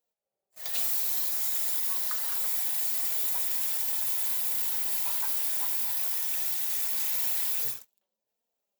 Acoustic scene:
restroom